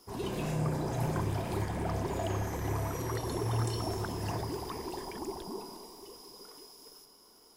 fixed the plumbing
Finally got the toilet fixed, or was that somebody's upset stomach? Based upon "WaterToilet" packby phlagasul, "RBH_Household_Drain" by RHumphries, "20060915.flush" by dobroide, and a few extra bubbles from my Roland XP-10.
flush, toilet, musical, cistern, water, plumbing, 252basics, kidstuf